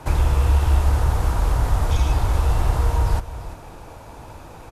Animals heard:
Common Grackle